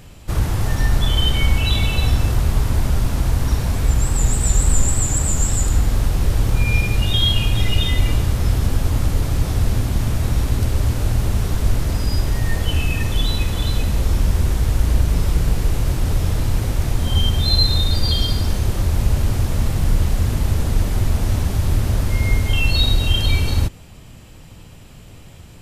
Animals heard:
Black-and-white Warbler, Hermit Thrush